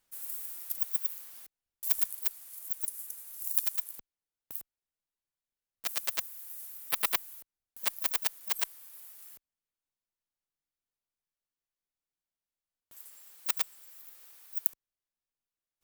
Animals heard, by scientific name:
Tessellana tessellata